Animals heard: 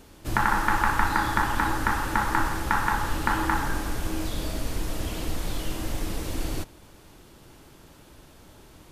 Red-eyed Vireo, Yellow-bellied Sapsucker